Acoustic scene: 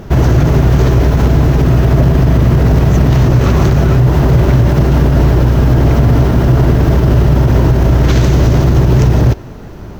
car